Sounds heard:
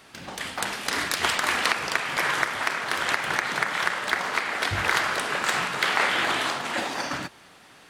applause, human group actions